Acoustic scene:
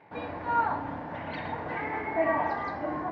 park